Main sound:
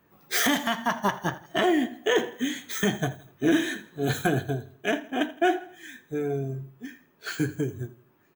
laughter